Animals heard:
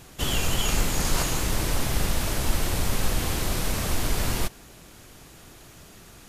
Black-and-white Warbler, Veery